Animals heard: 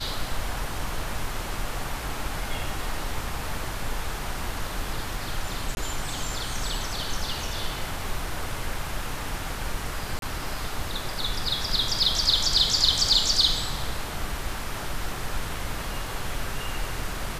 Blackburnian Warbler, Ovenbird, Wood Thrush